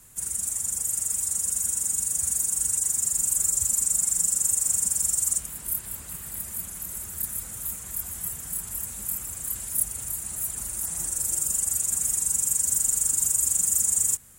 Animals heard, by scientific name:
Tettigonia cantans